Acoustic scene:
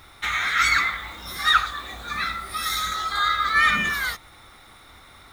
residential area